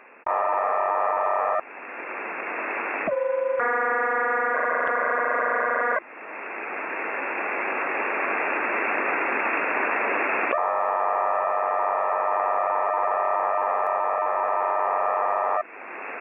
Faxer in pain
Found while scanning band-radio frequencies.